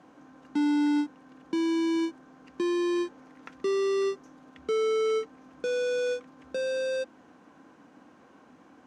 Square Scale
Classic 8 bit game sound sscu